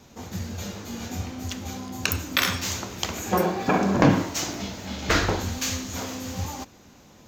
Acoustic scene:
restaurant